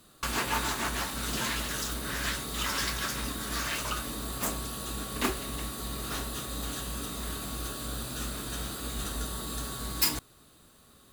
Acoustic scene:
kitchen